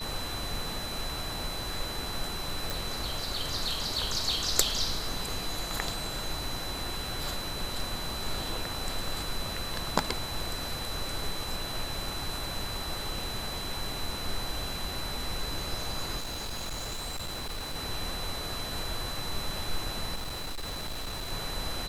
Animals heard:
Blackburnian Warbler, Ovenbird